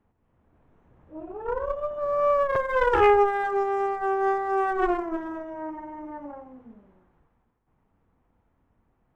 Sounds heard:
dog, domestic animals and pets, animal